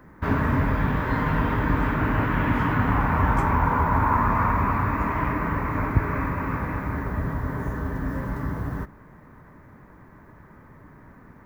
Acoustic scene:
street